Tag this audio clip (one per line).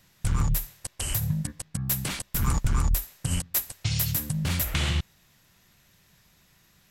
electronic
grunge
instrumental
loop